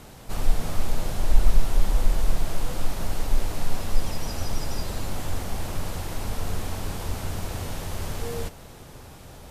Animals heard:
Yellow-rumped Warbler